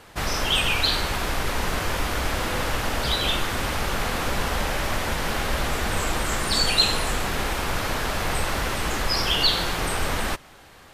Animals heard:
Blackburnian Warbler, Red-eyed Vireo